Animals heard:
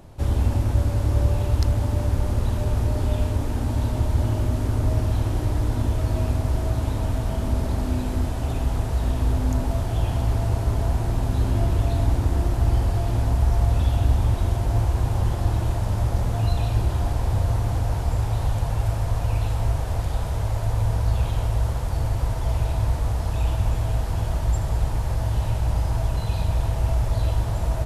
Red-eyed Vireo